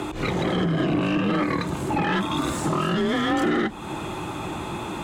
Pig Grunt 04
A pig grunts at another pig (or creature) in annoyance.
nature, animals, annoyed, farm, creature